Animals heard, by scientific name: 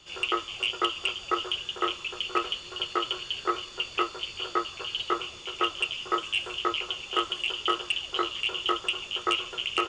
Boana faber, Elachistocleis bicolor, Sphaenorhynchus surdus